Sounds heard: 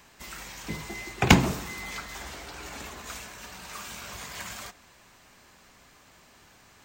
microwave, running water